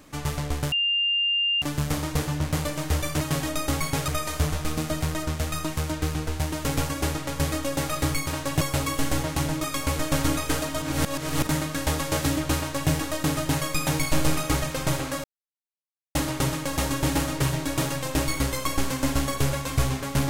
Music was created for the scifi genre, mainly cyberpunk or similar sounds to the movie TRON.
cyberpunk, futuristic, scifi